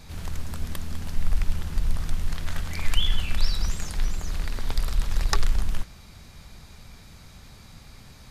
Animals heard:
Ovenbird, Swainson's Thrush